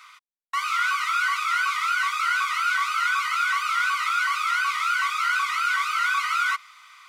Alarm sound created with operator in ableton live